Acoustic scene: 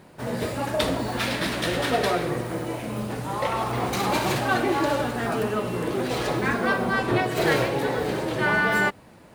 cafe